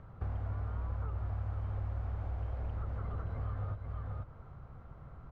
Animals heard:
Canada Goose